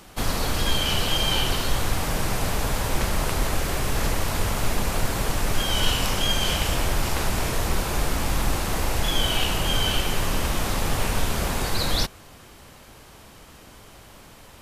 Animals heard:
Blue Jay, Common Yellowthroat, Ovenbird